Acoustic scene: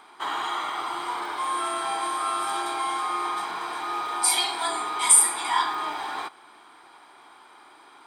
subway